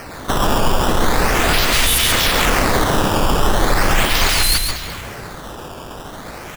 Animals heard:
Eurasian Skylark, Hawaii Amakihi